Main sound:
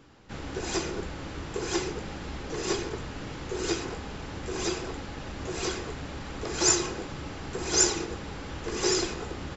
slide rail